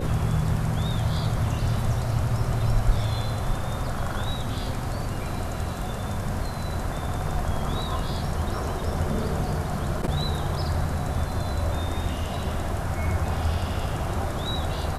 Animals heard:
American Goldfinch, Common Grackle, Eastern Phoebe, Red-winged Blackbird